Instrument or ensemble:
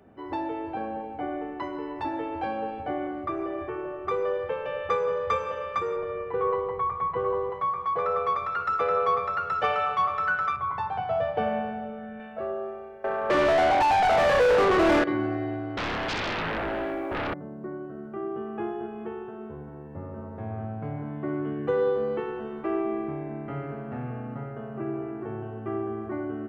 solo piano